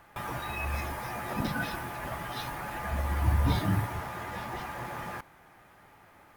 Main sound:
sniff